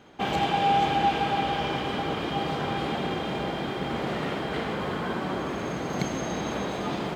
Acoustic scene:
subway station